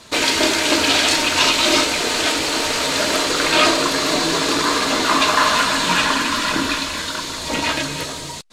American toilet flushing
toilet-flush, flushing, flush, water, toilet, bathroom